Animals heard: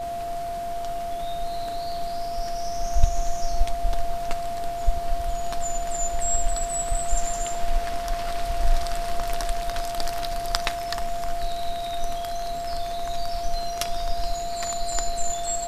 Black-throated Blue Warbler, Golden-crowned Kinglet, Northern Parula, Winter Wren